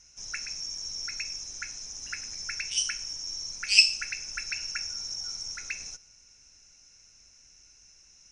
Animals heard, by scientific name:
Dendropsophus minutus, Leptodactylus podicipinus